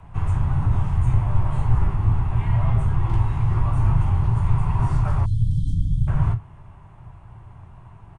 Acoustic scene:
subway